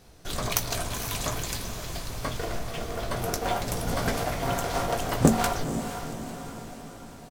Cutting onion and garlic for spaghetti.
dinner, cutting-garlic, cutting-onion